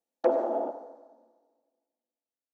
synth dark wood
hit snare thing
electronic, hit, percussion, snare